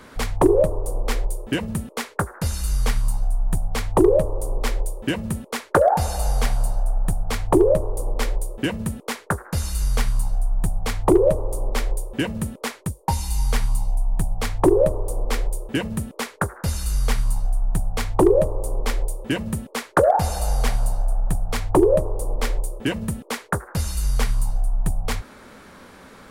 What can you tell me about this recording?
Kneepads 135bpm 16 Bars
Minimal beat with samples. It's all about the kneepads!
Samples, Mixes, Beats